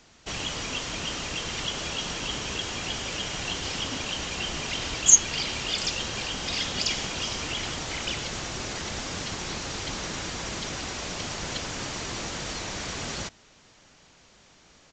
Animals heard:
Speckle-fronted Weaver